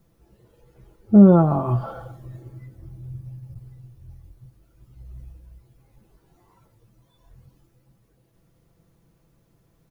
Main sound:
sigh